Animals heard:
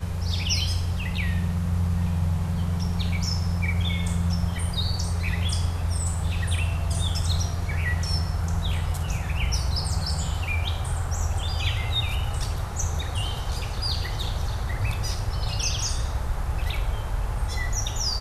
Gray Catbird, Ovenbird